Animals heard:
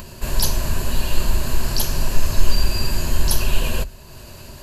Black-throated Green Warbler, Red-eyed Vireo, Unknown Mammal